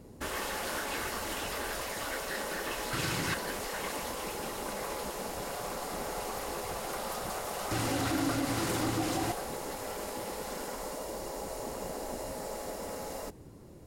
Toilet Flush
Toilettenspülung
Chasse d‘eau
Sciacquone
Inodoro
Stereo / Zoom H1
bathroom, flush, flushing, restroom, toilet, washroom